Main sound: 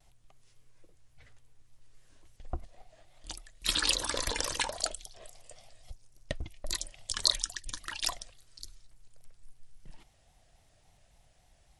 stream or river